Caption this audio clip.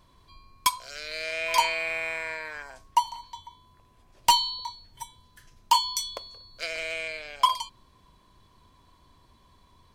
Sound of a cow with bell made with a cow sound toy and agogo bells.